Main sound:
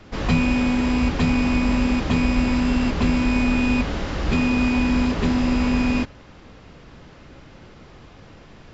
slide rail